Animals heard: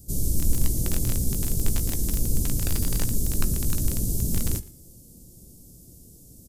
Black-throated Green Warbler